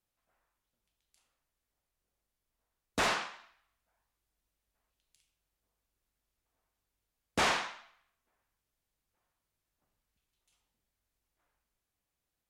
Pistooli, laukauksia sisällä / Pistol, shot, a few gunshots, interior
Pistooli, muutama laukaus huoneessa.
Paikka/Place: Suomi / Finland / Vihti
Aika/Date: 1975
Laukaukset, Shooting, Ammunta, Ampuminen, Aseet, Finnish-Broadcasting-Company, Pistol, Pistooli, Yleisradio, Field-Recording, Suomi, Tehosteet, Shot, Weapon, Weapons, Ase, Finland, Gun, Soundfx, Gunshot, Pyssy, Laukaus, Yle